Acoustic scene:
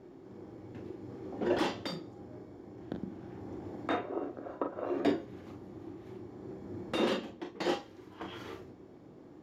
kitchen